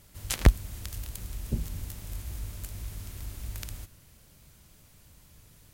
Record Player - Placing Needle on a Track With crackle
Recording of a record player on a vinyl long playing record
Needle, Player